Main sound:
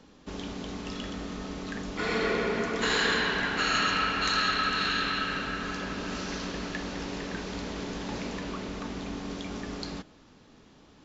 pump